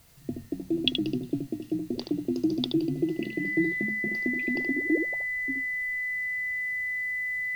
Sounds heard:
bathtub (filling or washing), gurgling, domestic sounds and home sounds, water